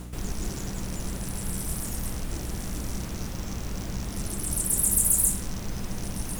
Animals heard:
American Robin, Ovenbird, Scarlet Tanager, Wood Thrush